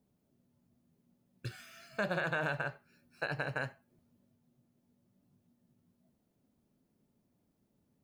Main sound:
laughter